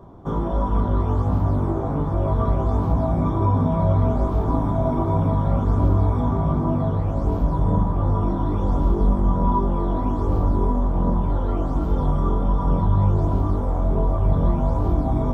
CWD LT solace intro
space, drone, sci-fi, soundscape, dark, ambience, ambient, science-fiction, fx, melancholic, atmosphere, sfx, deep, cosmos, pad, epic